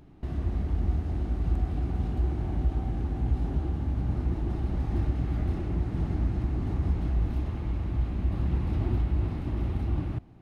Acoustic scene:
subway